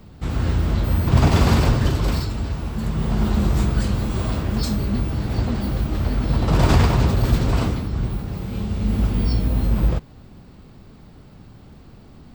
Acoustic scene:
bus